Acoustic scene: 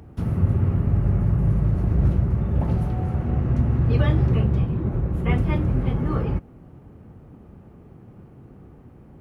bus